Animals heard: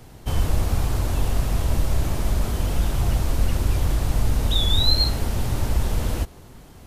Eastern Wood pewee